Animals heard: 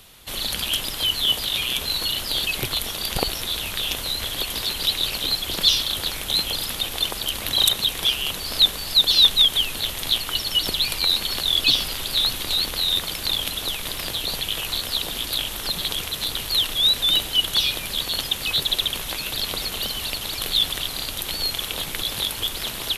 Eurasian Skylark, Hawaii Amakihi